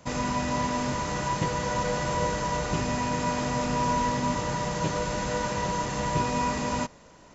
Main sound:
slide rail